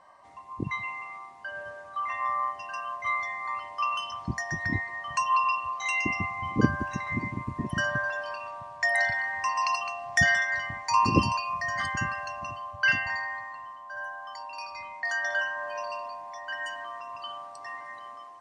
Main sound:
bell